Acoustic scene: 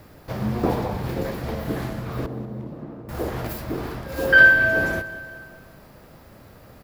elevator